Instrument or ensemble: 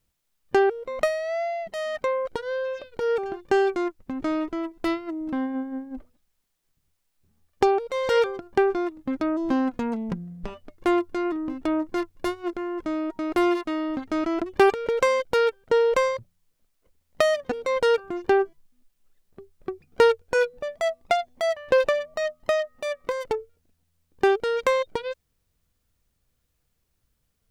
acoustic guitar